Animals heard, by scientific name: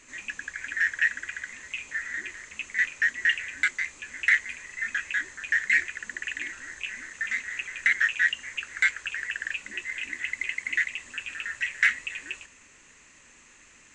Boana bischoffi, Leptodactylus latrans, Sphaenorhynchus surdus